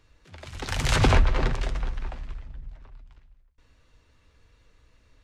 Earth & Ice Impact Spell Skill
break, skill, Ice, Impact, spell, earth